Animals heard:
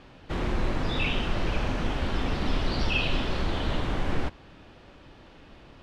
Eastern Wood pewee, Ovenbird, Red-eyed Vireo